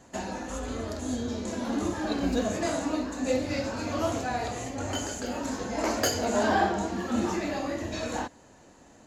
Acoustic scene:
restaurant